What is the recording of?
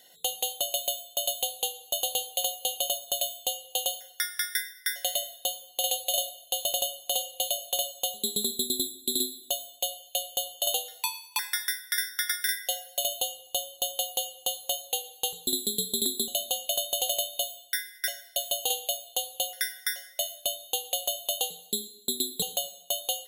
Algorithmic phase modulated mallets.